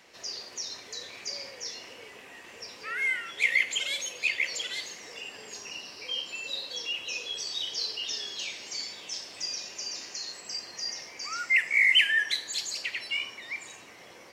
Soundscape Featuring Blackbird
A blackbird recorded at Phyllis Currie Nature Reserve in Essex, UK. There are many birds in the background, including chiffchaff, wren, Indian peafowl (peacock), woodpigeon, blackcap, with pheasant and magpie making brief appearances.
Recorded with Sennheiser K6/ME66 attached to a Zoom H5. No noise reduction. The only editing was to cut aircraft noise. This was done with Audacity.
nature, birds, blackbird, ambient, birdsong, soundscape, field-recording